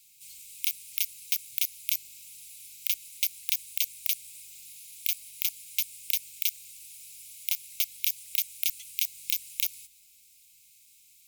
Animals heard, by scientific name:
Poecilimon propinquus